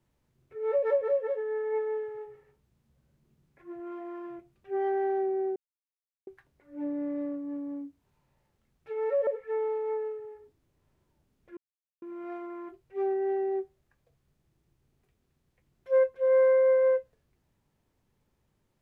The good the bad & the ugly 02
This is take two of El Condor Pasa.
It may be slightly muffled as the recorder we used ( a Sony PCM-D50 ) had 'A Windcutter' on it, and that blocks the wind from affecting the recording, and also blocks some of the sound.
My Apologies, but enjoy!